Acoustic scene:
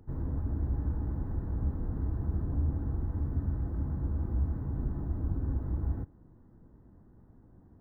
car